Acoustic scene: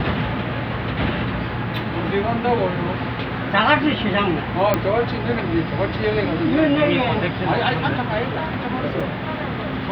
subway